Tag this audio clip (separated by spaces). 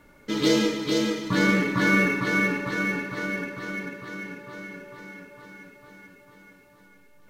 drone guitar vibrato delay phase ambient pitch echo shoegaze